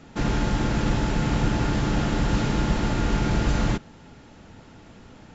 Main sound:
valve